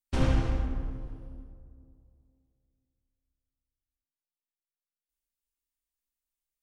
Orchestra Stab
An amazing and great sounding orchestra hit for your music!
Samples and instruments created with the soundfont SGM V2.01.
Software = Audacity. Sequencing device: Midi creating software.